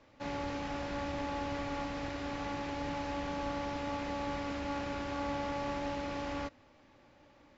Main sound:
fan